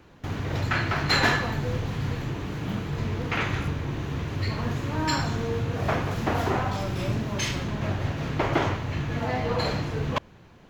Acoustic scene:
restaurant